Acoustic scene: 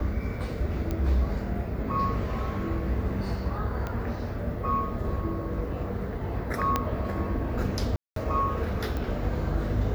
residential area